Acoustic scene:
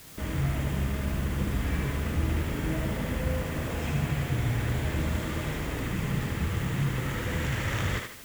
street